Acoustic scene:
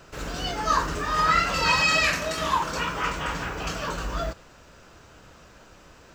residential area